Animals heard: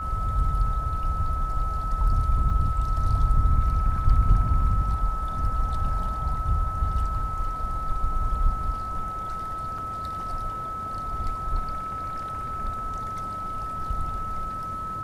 Downy Woodpecker